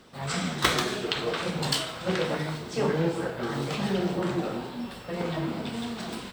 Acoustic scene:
crowded indoor